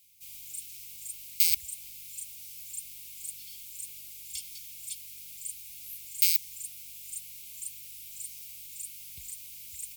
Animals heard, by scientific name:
Poecilimon thessalicus